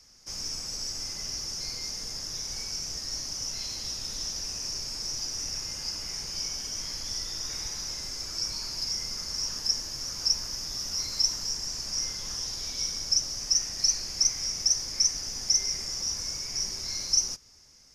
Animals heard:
Amazonian Motmot, Black-faced Antthrush, Dusky-capped Greenlet, Dusky-throated Antshrike, Gray Antbird, Hauxwell's Thrush, Thrush-like Wren